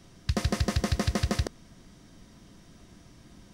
a beat normally used in thrash metal. i made this sample in acoustica beatcraft